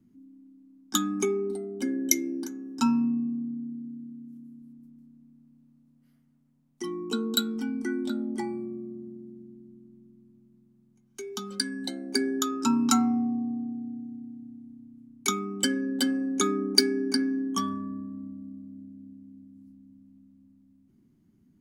Phrases sampled from a thumb piano on loan, with a close field Sony D50.
d50, instrumental, kalimba, loop, phrase, sample-pack, stereo, thumb-piano